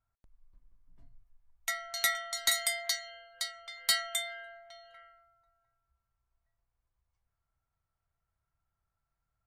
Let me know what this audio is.
Bell, ringing, ring
ring, ringing